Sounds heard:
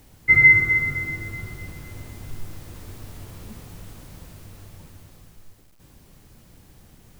piano, keyboard (musical), musical instrument, music